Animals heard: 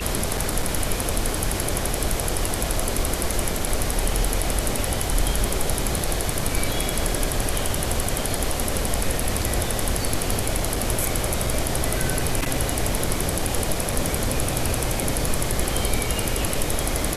Wood Thrush